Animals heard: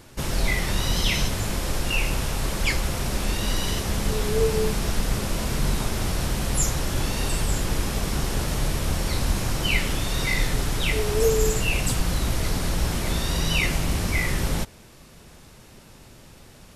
Streaked Saltator, White-tipped Dove